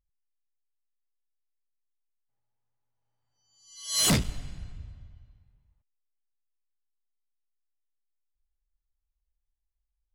Sword Thud
Woosh-impact I made using the clanging of a metal pole outside my house reversed and added to a kick-impact I made in sylenth. I'll admit its kind of loud so I apologize in advance.